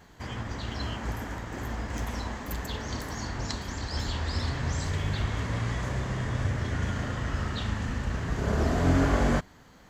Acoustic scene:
residential area